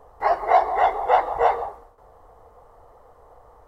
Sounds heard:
bark, dog, domestic animals and pets, animal